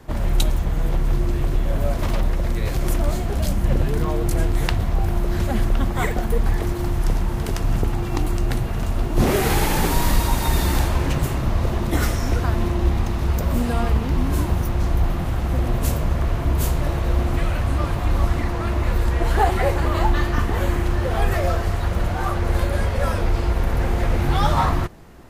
Caltrain Departs Redwood City
train-station, field-recording